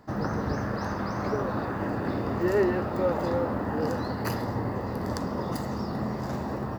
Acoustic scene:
street